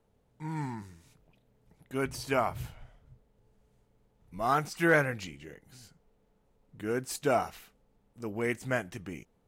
Pouring a Monster Mega Energy Drink
This is me narrating a sound of a Monster Mega Energy Drink being opened, with a twist top and plastic wrap. Recorded with a Yeti Stereo microphone, by Blue Microphones.
Monster, Drink, Narration, Monster-Mega, Opening, Energy, Drinking